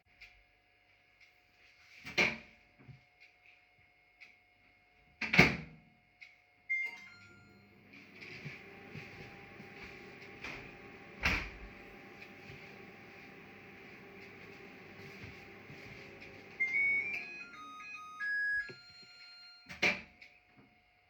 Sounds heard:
microwave, window open close